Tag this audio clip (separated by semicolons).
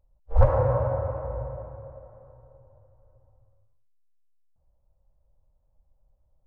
atmosphere; effect; reverb